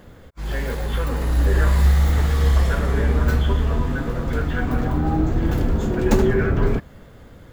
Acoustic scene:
bus